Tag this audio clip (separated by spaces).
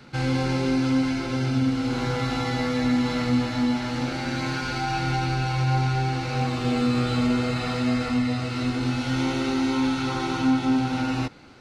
ambient creepy horror loop scary sinister spooky weird